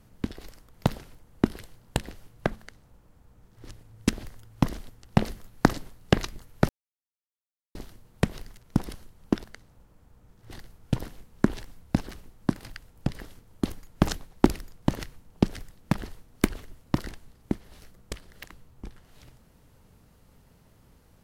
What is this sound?
boot steps on concrete foley
foley recording of me stepping on a flat concrete surfaces at various paces.